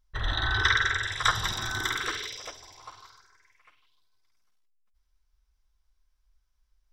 Tempo synced resonant mechanic impulse with a fast delay. Panned from the right to the left. Very processed.
impulse, mechanic, metal, sync